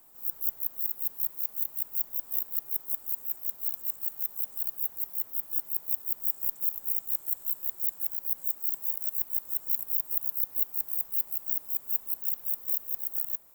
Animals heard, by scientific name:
Arcyptera fusca